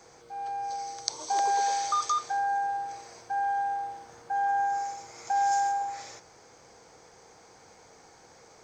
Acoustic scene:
car